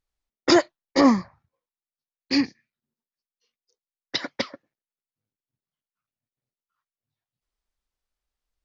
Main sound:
cough